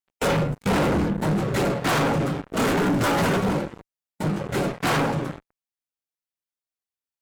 Metallinen kodinkone pyörii alas rappuja, metalli kolisee ja rämisee.
Paikka/Place: Suomi / Finland / Vihti
Aika/Date: 24.09.1993